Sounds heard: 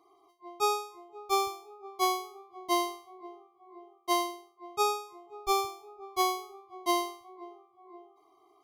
ringtone, telephone, alarm